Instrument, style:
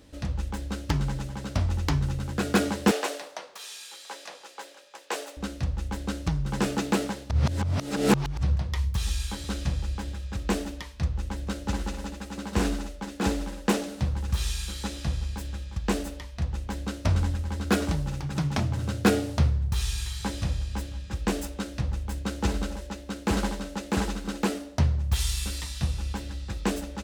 drum kit, latin